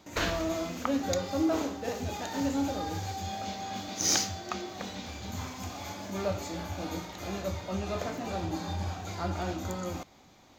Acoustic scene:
restaurant